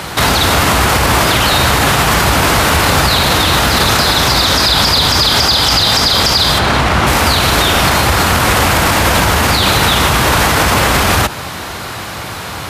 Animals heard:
Blue-headed Vireo, Ovenbird